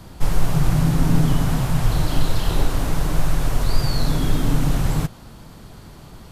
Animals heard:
Eastern Wood pewee, Mourning Warbler